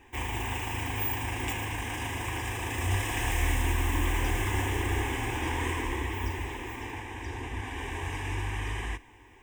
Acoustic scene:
residential area